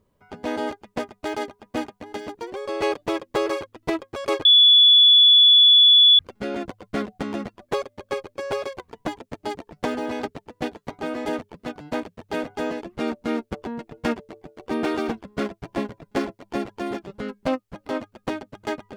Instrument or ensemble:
acoustic guitar